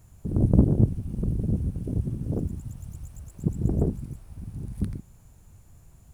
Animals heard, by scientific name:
Pholidoptera aptera